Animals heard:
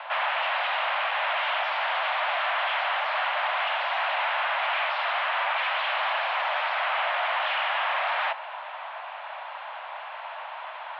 Black-capped Chickadee, Gray Catbird